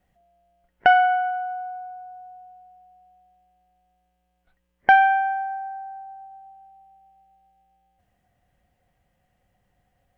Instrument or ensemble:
electric guitar